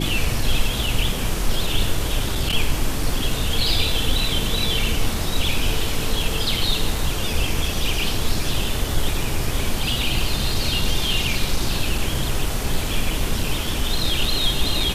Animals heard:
Blue-headed Vireo, Chestnut-sided Warbler, Red-eyed Vireo, Veery